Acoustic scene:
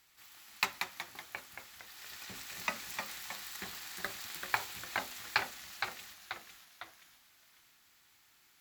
kitchen